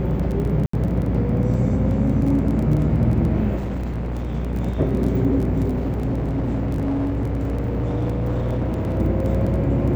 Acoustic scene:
bus